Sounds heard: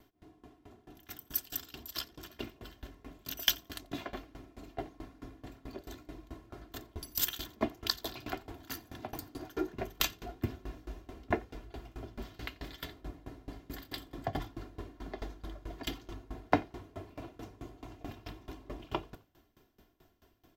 footsteps, keychain